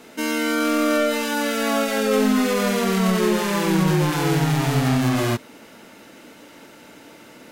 TASSMAN SOUND 1
sci-fi, laboratory, robot, alarm, experimental, drone, alien, annoying, siren, signal, sweep, ambeint, sound-design, extreme, electronic, modulation, blast, damage, experiment, laser, electric, computer, digital, random, space-war, space